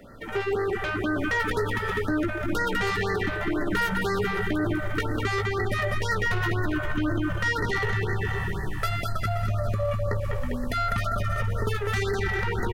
impro indian echo
Impro guitar Indian style with some echo sounds like sitar :)